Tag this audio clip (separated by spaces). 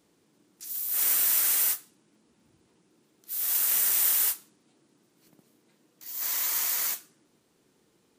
sound air spray